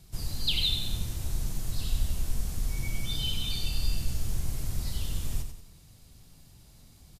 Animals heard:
Blue-headed Vireo, Hermit Thrush, Red-eyed Vireo